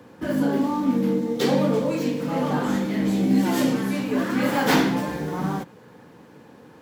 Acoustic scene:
cafe